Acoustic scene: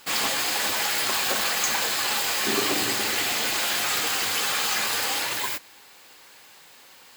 kitchen